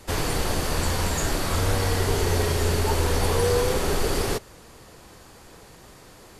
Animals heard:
Andean Motmot